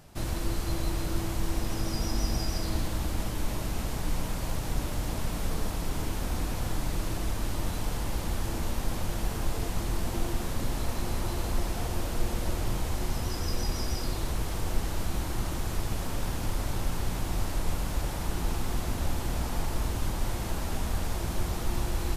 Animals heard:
Yellow-rumped Warbler